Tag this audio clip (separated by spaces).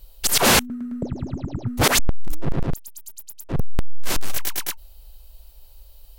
drums electonic glitch noise processed waldorf